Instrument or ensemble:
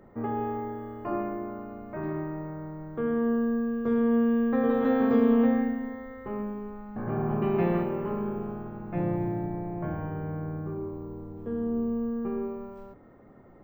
solo piano